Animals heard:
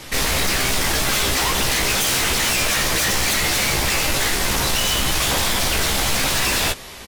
Yellow-whiskered Greenbul